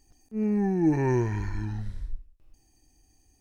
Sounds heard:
human voice